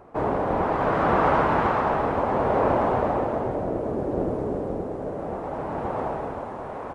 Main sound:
wind